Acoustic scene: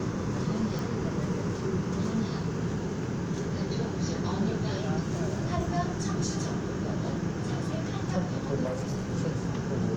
subway